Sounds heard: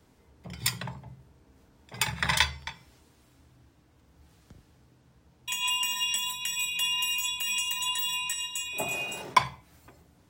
bell ringing, cutlery dishes